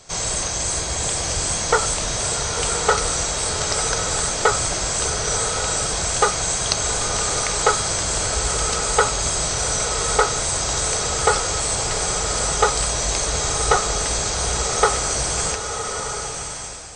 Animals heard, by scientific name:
Boana faber